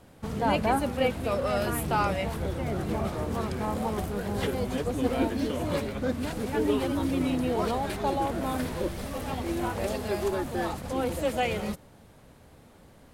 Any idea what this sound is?
Unprocessed recording of market walla. Language: croatian.